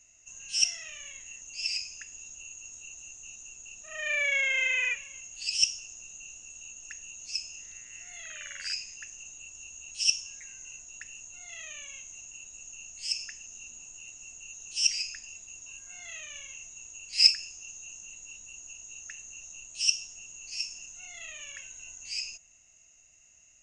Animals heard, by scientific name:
Dendropsophus minutus, Leptodactylus podicipinus, Physalaemus albonotatus, Pithecopus azureus